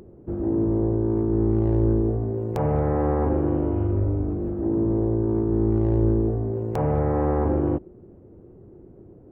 artificial machine noise looped